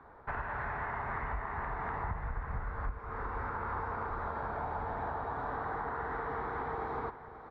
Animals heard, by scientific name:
Megatibicen pronotalis